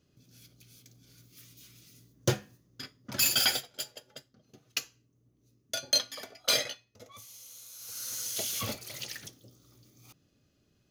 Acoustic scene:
kitchen